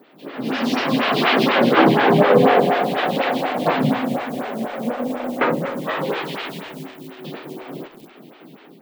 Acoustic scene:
elevator